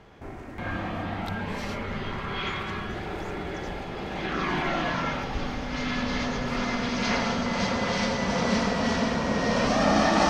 It's a plane flying through the Llobregat delta